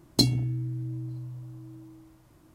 Bassy metal object ding
ding, hit, metal, ring, ting, tone